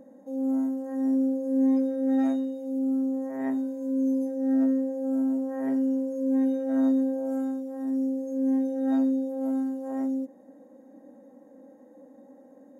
Singing Bowl singing
Tibetan singing bowl played with soft mallet.
Low cut for ya n all.
Rode NTK mic as per usual.
Namaste!
bowl, meditation, sing, yoga